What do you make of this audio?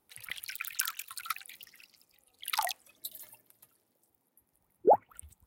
Water Bubbles and Splashes
bubble, bubbles, gurgle, liquid, splash, water